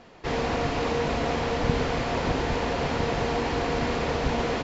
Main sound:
fan